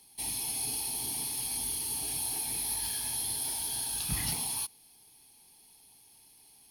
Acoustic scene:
kitchen